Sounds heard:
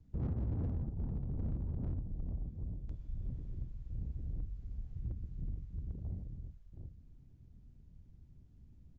thunder, thunderstorm